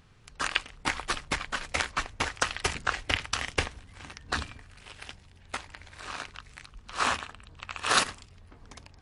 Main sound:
footsteps